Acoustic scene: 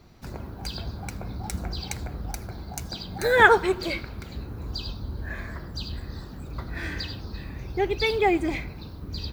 park